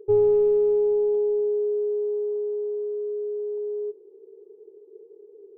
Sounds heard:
acoustic guitar, guitar, plucked string instrument, musical instrument, music